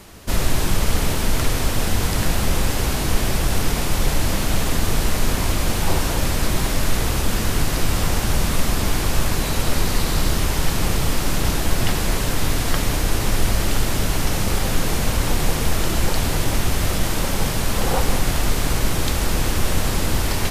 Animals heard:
Black-throated Blue Warbler